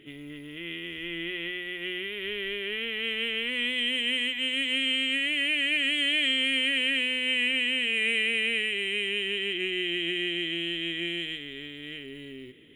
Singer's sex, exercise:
male, scales